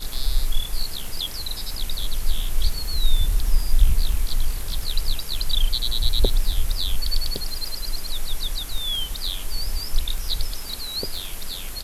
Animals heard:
Eurasian Skylark